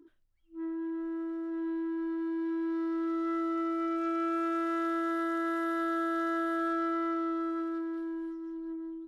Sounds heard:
wind instrument and woodwind instrument, musical instrument, music